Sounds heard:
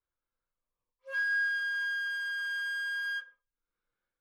wind instrument and woodwind instrument, musical instrument, music